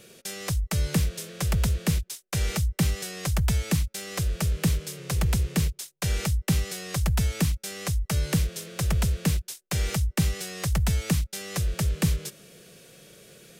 8bit sample
8-bit, 8bit, Gameboy, chiptunes, drum, drums, game, loops, music, video